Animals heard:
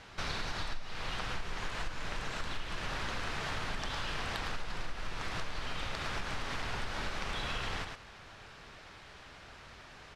Blackburnian Warbler, Ovenbird, Red-eyed Vireo